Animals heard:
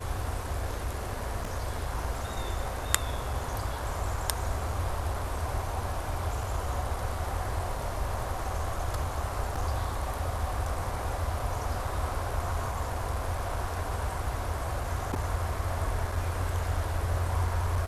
Black-capped Chickadee, Blue Jay